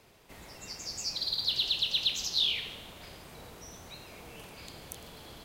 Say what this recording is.
Spring time birdsong in polish forest.
birds, birdsong, field-recording, forest, Poland, spring